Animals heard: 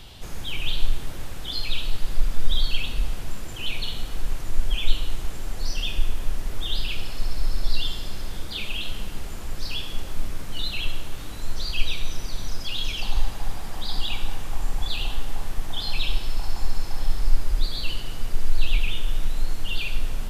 Black-throated Green Warbler, Blackburnian Warbler, Dark-eyed Junco, Eastern Wood pewee, Ovenbird, Pine Warbler, Red-eyed Vireo, Yellow-bellied Sapsucker